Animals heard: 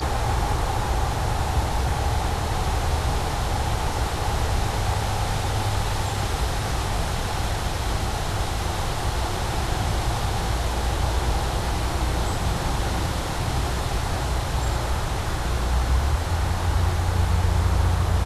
unidentified bird